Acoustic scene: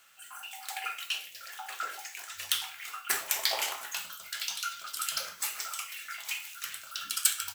restroom